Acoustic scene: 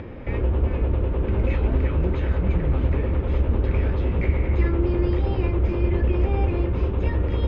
bus